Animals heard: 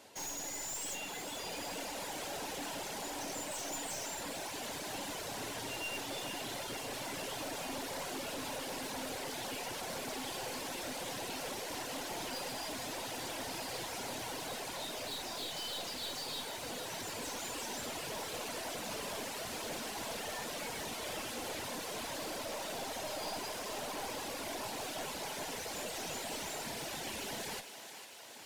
Barred Owl, Black-throated Green Warbler, Blackburnian Warbler, Hermit Thrush, Ovenbird